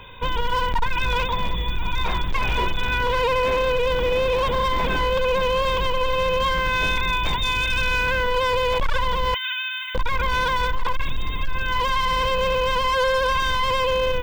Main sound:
mosquito